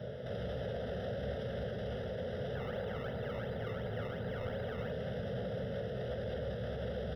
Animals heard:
Eastern Wood pewee